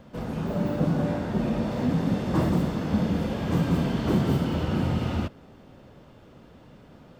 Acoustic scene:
subway station